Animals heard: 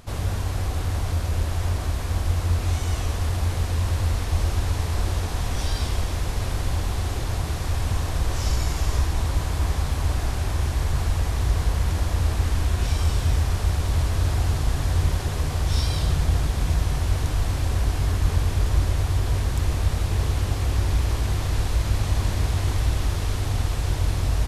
Gray Catbird